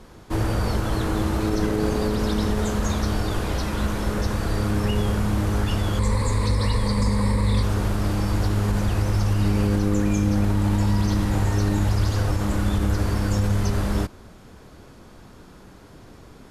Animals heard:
Melodious Blackbird, Rufous-capped Warbler